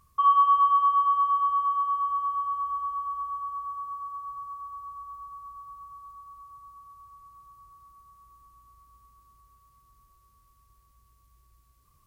University of North Texas Gamelan Bwana Kumala Pemadé recording 18. Recorded in 2006.